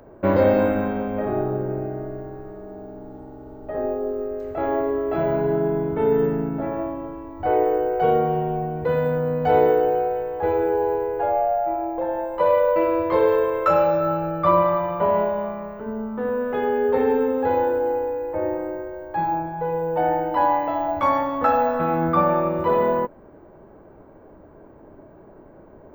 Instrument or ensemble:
solo piano